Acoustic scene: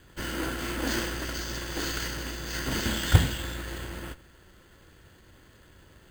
elevator